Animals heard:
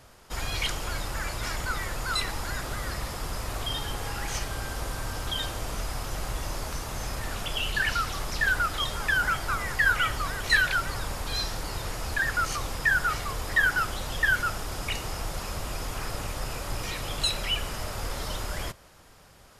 Red-and-yellow Barbet, Yellow-bellied Greenbul